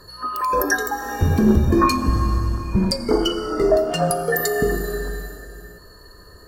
created from an emx-1